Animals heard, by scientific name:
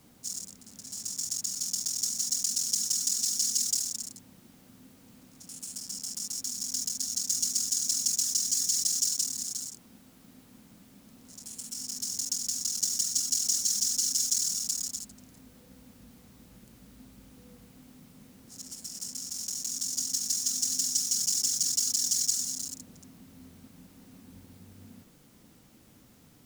Chorthippus biguttulus